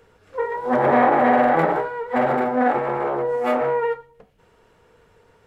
wooden.chair.01
that awful sound made when you dragg a wooden chair. RodeNT4>Felmicbooster>iRiver-H120(Rockbox)/el sonido horrible de una silla de madera cuando se arrastra por el suelo
wood, dragging, household, chair